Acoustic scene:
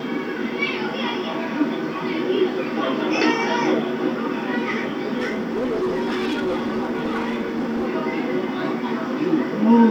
park